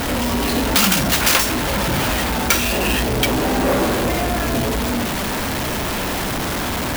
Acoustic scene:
restaurant